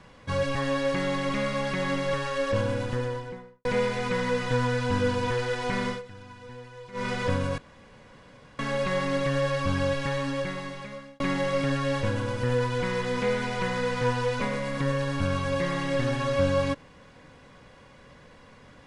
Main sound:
singing